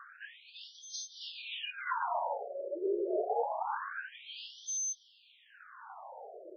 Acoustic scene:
residential area